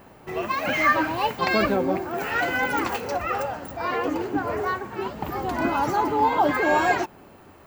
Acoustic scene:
residential area